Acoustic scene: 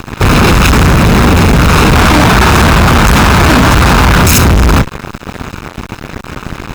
street